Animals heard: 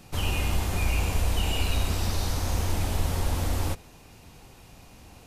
American Robin, Black-throated Blue Warbler, Blackburnian Warbler